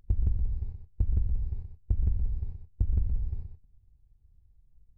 Heart beat (four count) with internal acoustics (as through a stethoscope)